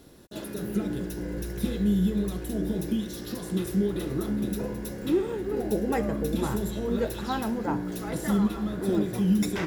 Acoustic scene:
restaurant